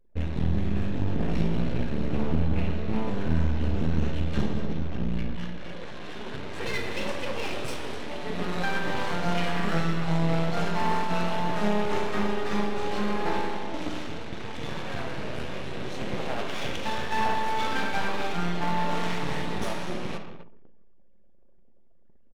day of strzalkowo sound trest before key performance270610
27.06.2010: the Day of Strzalkowo village (village in Wielkopolska region in Poland). I was there because I conduct the ethnographic-journalist research about cultural activity for Ministerstwo Kultury i Dziedzictwa Narodowego (Polish Ministry of Culture and National Heritage). the Day of Strzalkowo is an annual fair but this year it was connected with two anniversaries (anniv. of local collective bank and local self-government).
the sound test before the key performance of famous Polish singer Maryla Rodowicz.